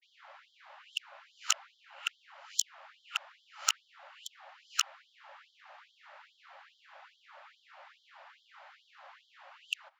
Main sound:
valve